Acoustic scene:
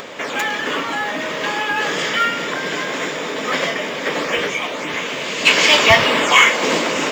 subway